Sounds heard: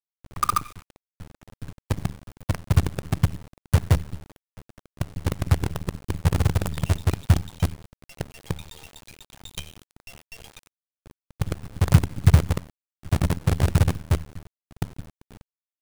keyboard typing, phone ringing